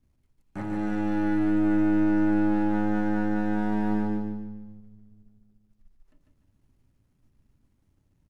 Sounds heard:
bowed string instrument, musical instrument, music